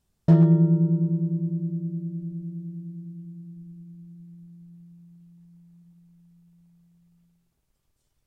Topf 01 disonant
Strike on massive big kitchen pot (steel) with water dissonant